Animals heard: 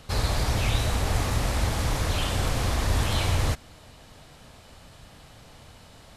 Common Yellowthroat, Red-eyed Vireo